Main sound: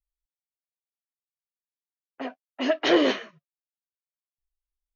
throat clearing